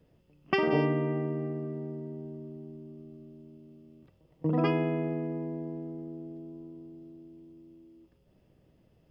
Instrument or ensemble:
electric guitar